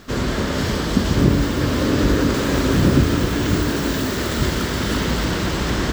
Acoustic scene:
street